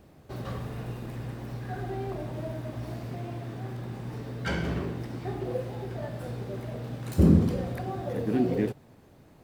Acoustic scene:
restaurant